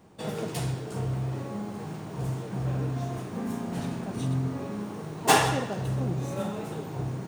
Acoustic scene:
cafe